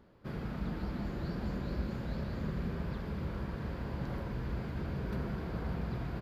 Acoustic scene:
street